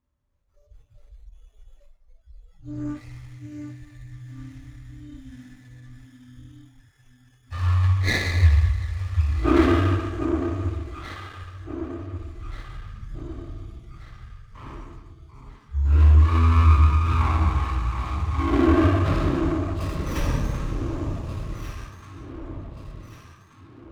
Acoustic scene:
elevator